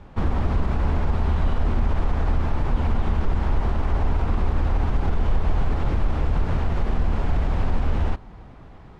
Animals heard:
Hermit Thrush